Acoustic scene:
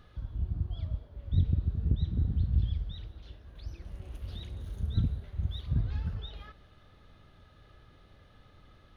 residential area